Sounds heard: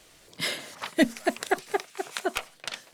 giggle, laughter, human voice